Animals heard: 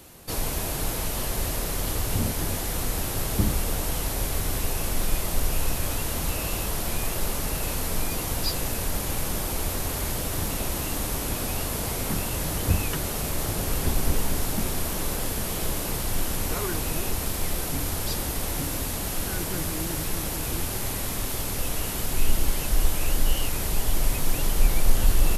Hawaii Amakihi, Red-billed Leiothrix